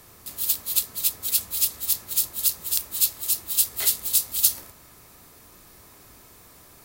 sugar bag01
Small paper sugar bag being shaken. Recording hardware: Apple laptop microphone